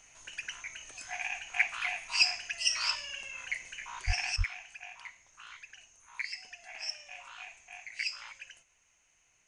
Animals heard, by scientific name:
Boana raniceps, Dendropsophus minutus, Leptodactylus podicipinus, Physalaemus albonotatus, Physalaemus cuvieri, Pithecopus azureus, Scinax fuscovarius